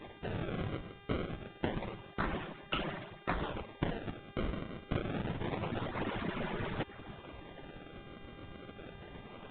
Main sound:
valve